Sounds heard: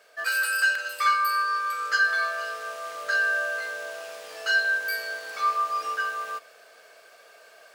wind chime, chime, bell